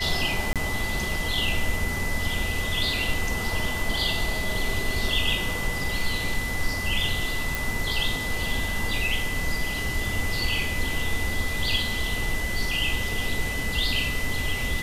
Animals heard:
Eastern Wood pewee, Red-eyed Vireo